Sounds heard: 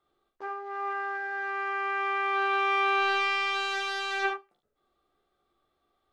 trumpet, brass instrument, musical instrument, music